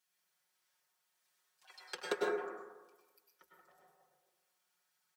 Just someone dropping something into water